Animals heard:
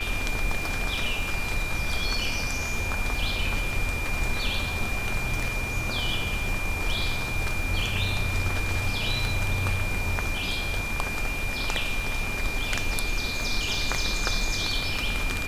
Black-throated Blue Warbler, Ovenbird, Red-eyed Vireo